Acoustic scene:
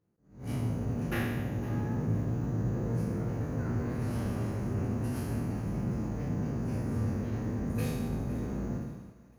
cafe